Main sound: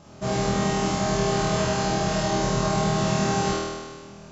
pump